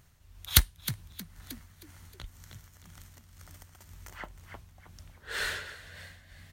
Lighting a cigarette
This is just me lighting a cigrette, taking a puff and blowing it out!
Enjoy!
big sized bic lighter, Marlboro gold cigarette
spark, tobacco, burning, ignition, cigarette, smoking, lighter